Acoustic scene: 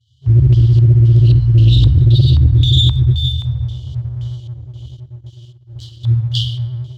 elevator